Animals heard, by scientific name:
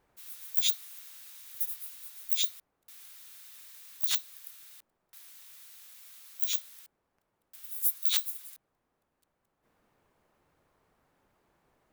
Odontura macphersoni